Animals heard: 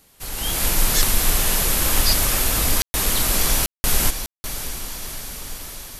Hawaii Amakihi, House Finch